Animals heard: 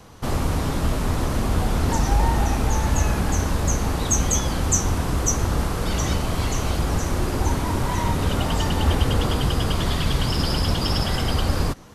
Boat-billed Flycatcher, Rufous-capped Warbler